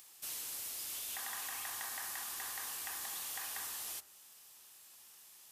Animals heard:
Red-eyed Vireo, Yellow-bellied Sapsucker